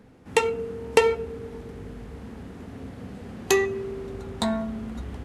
Tokyo - Thumb Piano
Plucking and tapping a thumb piano in a Tokyo drum museum in May 2008. Recorded on a Zoom H4, light eq and compression added in Ableton. It's pretty rough, lots of room noise but wanted to post it cos is it useable. If you tune this down an octave and stick it through a gtr amp, you can get some cool double bass/piano type sounds going, and some atmospherics from the squeaks and clunks. Here's one I made earlier.